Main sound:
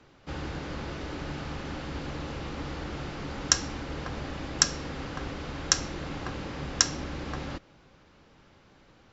valve